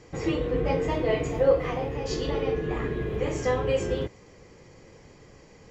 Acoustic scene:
subway